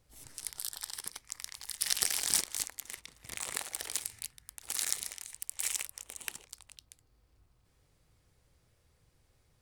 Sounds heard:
crumpling and crinkling